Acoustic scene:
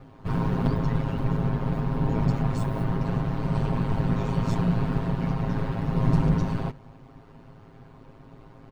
car